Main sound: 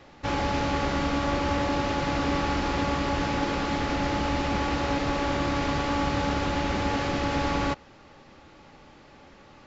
fan